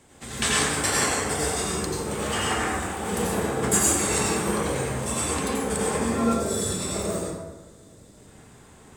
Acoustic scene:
restaurant